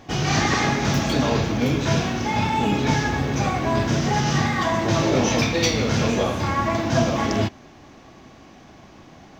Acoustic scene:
crowded indoor